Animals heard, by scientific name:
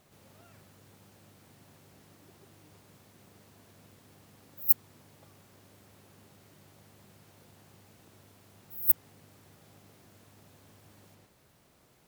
Poecilimon affinis